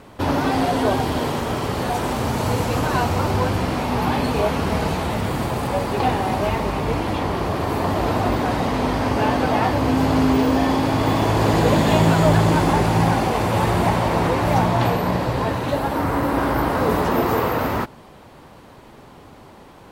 Background noise of a busy spot of a brazilian city (porto alegre). Chatter, bus noises, cars breaking and passing through in the background
Bus, Chatter, City, Noise, Portuguese, Public, Street, Traffic